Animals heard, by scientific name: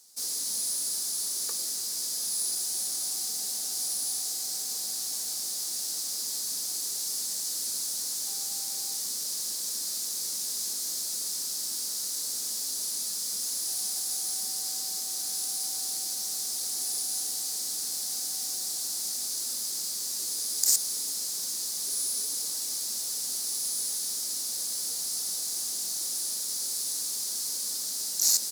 Pseudosubria bispinosa